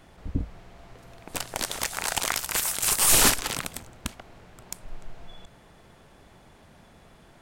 opening bag of chips
bag, chips, doritos